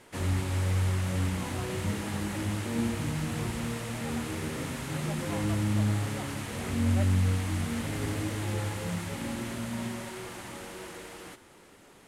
Versailles - Fountain - Bassin de Latone
Recorded during Musical Fountains Show at Versailles palace (by night).
Fountain (Bassin de Latone). Music playing in background.
Fountain, Summer, Versailles, Water